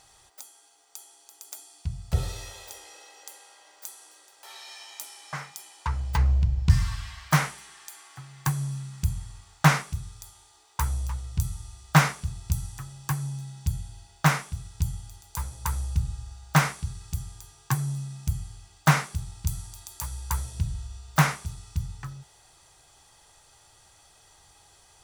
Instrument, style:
drum kit, soul